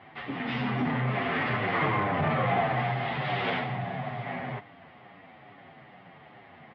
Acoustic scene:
elevator